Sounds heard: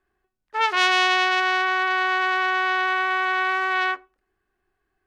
trumpet, brass instrument, musical instrument, music